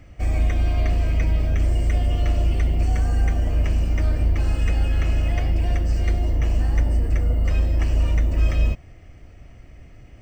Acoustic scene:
car